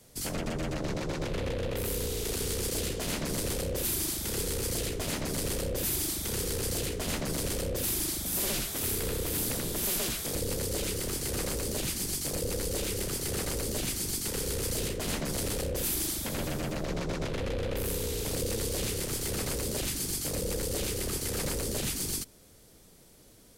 Right from the bowels of the cesspool behind your imaginary house in hell I bring you..... GoBliN DrUMz !!!